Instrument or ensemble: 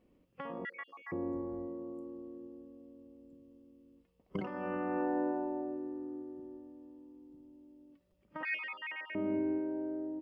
electric guitar